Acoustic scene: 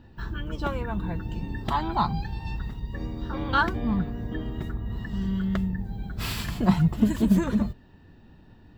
car